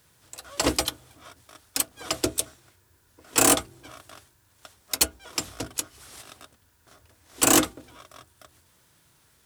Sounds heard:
motor vehicle (road), vehicle